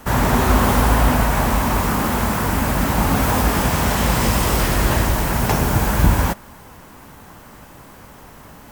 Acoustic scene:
street